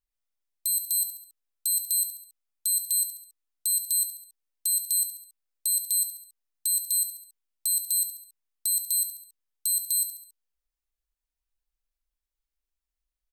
Sound of the alarm